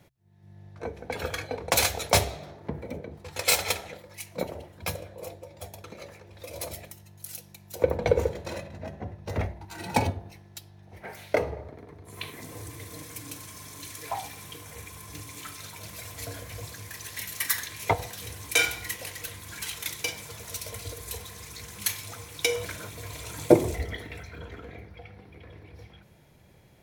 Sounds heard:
cutlery dishes, running water